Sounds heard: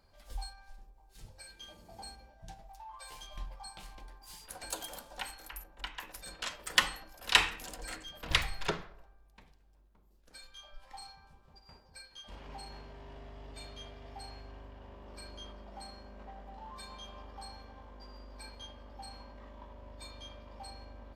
coffee machine, door open close, phone ringing